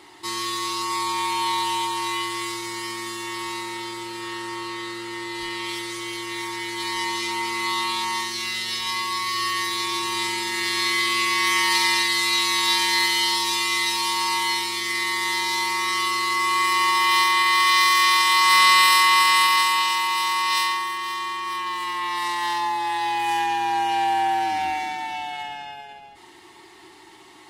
11-3-08 Maunalua Bay Thunderbolt 1000T(super-high)
Monday, November 3rd, 2008. 11:45am. Civil Defense monthly test of a Federal Signal 1000T (3-phase, 5/6 port ratio, "super-high" chopper voltage tap). This siren is located at the intersection of Keahole St. and Kalanianaole Hwy. I was at about 50ft away from it. Used an Edirol R-09(AGC off, LOW CUT on, MIC GAIN low, INPUT LEVEL 22-30) + Sound Professionals SP-TFB-2 Binaurals. Slight clipping: this siren was hard to record. You can also hear the supercharger pretty good as well. This 1000T is the one of the highest pitched ones on the island of Oahu. Sounds like it's gonna explode.
1000t, air, binaural, civil, defense, disaster, emergency, federal, hawaii, honolulu, outdoor, raid, signal, siren, thunderbolt, tornado